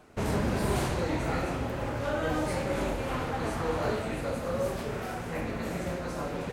airport small waiting room light crowd kid Pasto Narino, Colombia3 plane takeoff bg start, PA voice middle
airport small waiting room light crowd kid Pasto Narino, Colombia plane takeoff bg start, PA voice middle
airport, crowd, light, room, small, waiting